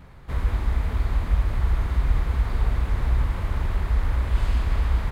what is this
This is track two, recorded in August 2007 in Hannover / Germany on the same day, using the Soundman OKM II studio, the A 3 adapter and Sharp Minidisk MD-DR 470H recorder, with some people walking by and brilliant city noises.